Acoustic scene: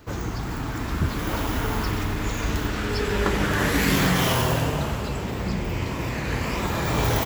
street